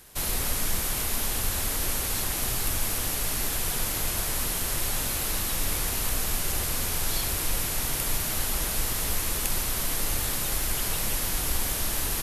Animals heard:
Hawaii Amakihi